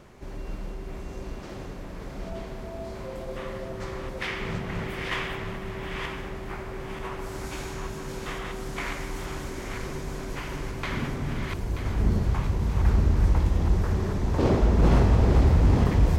subway tunnel train pass overhead short +drilling, people walk by NYC, USA
NYC, USA, by, drilling, overhead, pass, people, short, subway, train, tunnel, walk